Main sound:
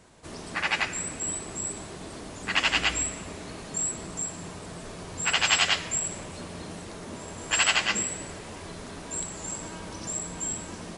bird chirp